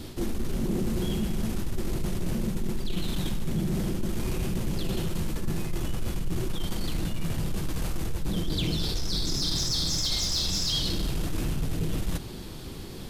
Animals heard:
Blue-headed Vireo, Hermit Thrush, Ovenbird